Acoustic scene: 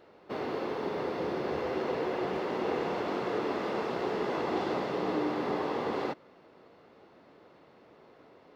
subway station